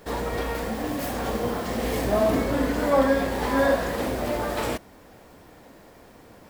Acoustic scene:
restaurant